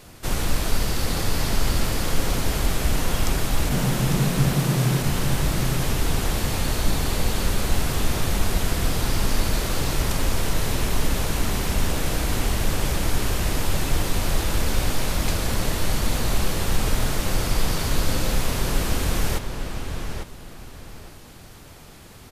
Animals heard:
Chestnut-sided Warbler, Pine Warbler